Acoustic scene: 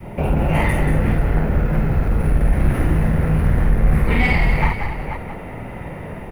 elevator